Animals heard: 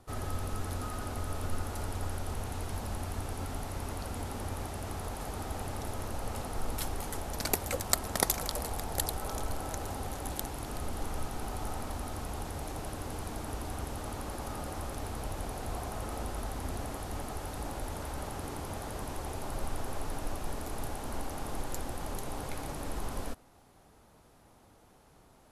Canada Goose